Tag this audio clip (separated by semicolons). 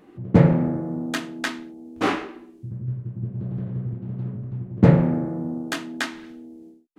beataholic; drum; drum-loop; drums; improvised; loop; pack; percs; percussion; percussion-loop; percussive